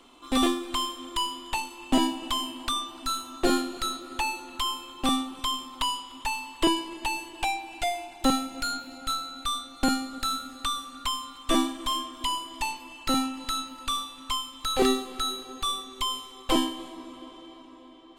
Kawaii Music Box
A cute and creepy music box hiding on the attic.